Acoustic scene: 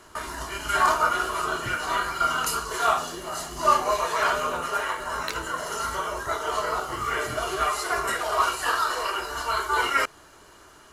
crowded indoor